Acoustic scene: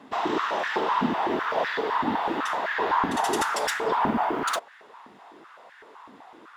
park